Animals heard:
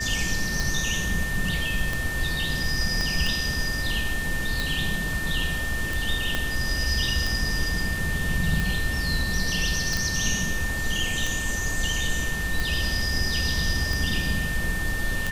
Black-and-white Warbler, Black-throated Blue Warbler, Dark-eyed Junco, Red-eyed Vireo